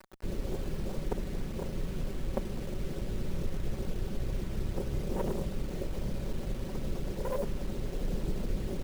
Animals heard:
Black-and-white Warbler, Black-throated Green Warbler